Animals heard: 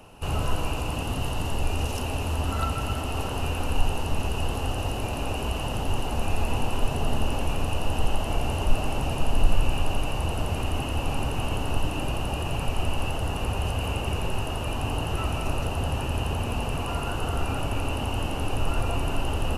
Canada Goose